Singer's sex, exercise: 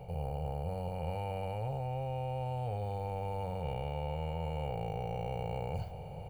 male, arpeggios